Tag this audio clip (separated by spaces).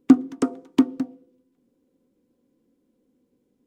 bongo drum